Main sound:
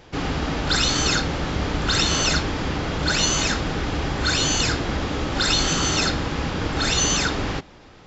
slide rail